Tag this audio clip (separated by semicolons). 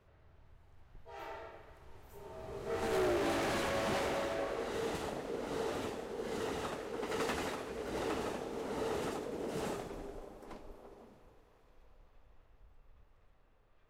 freight; locomotive; railroad; train